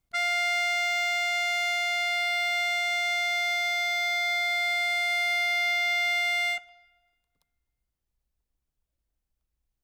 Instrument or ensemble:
accordion